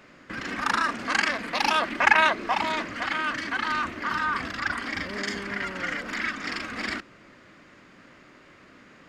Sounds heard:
gull and seagull, bird, wild animals, animal